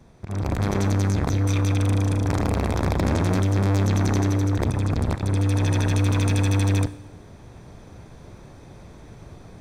Bubbling Drone
A chaotic bubbly drone, feeding in on itself
Evolving filters morphing a distorted vco
This is lfo modulating another, it mashes up and creates irregular chaotic patterns
This sound is part of the Intercosmic Textures pack
Sounds and profile created and managed by Anon